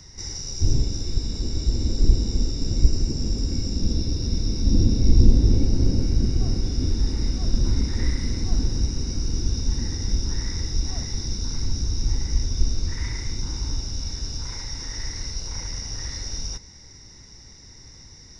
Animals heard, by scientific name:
Boana albopunctata, Physalaemus cuvieri